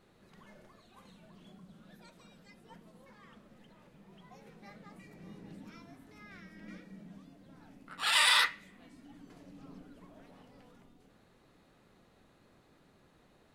120406-000 Hyacinth Macaw zoo
Calls of the second biggest parrot of the world, Hyacinth_Macaw in the Cologne zoological garden. Zoom H4n